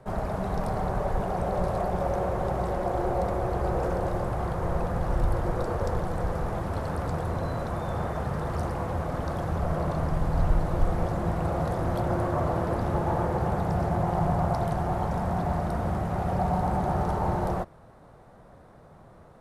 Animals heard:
Black-capped Chickadee